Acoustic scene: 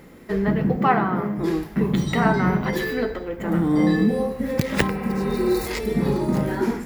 cafe